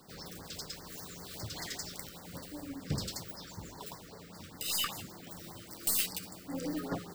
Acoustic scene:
restaurant